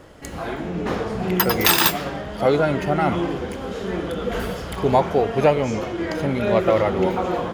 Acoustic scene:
restaurant